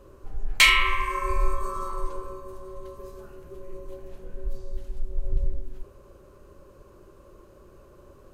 metal bell
the sound of two aluminum tubes hitting together. recorded by a SONY Linear PCM recorder in a metal-welding warehouse.
bell, metal, ai09